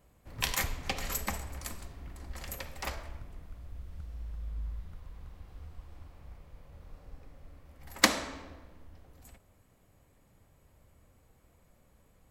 Just closing my front door. (mono)